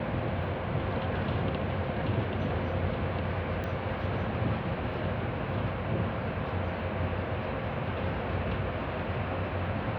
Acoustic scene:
bus